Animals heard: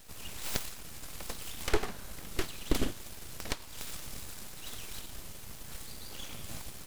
Red-eyed Vireo